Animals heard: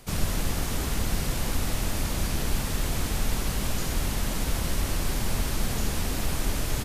Golden-crowned Kinglet